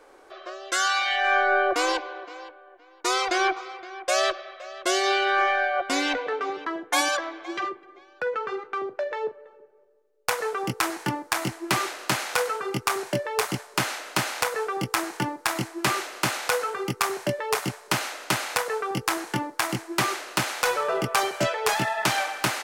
Funk Jams
A small funk-inspired fragment of a larger song, good for introductions. Made with Garageband
Electro, Funk, Kick